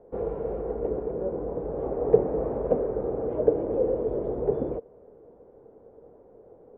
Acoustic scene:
street